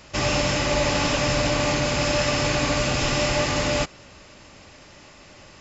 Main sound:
fan